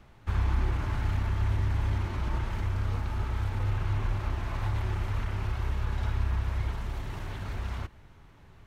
Foley, Village, A Car, Passed By
Car, Public, Motor, Pass, Road, Countryside, Passing, Drive, Ride, Transport